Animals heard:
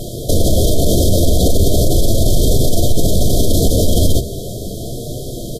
Red-eyed Vireo